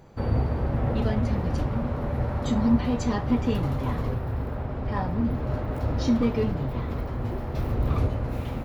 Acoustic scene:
bus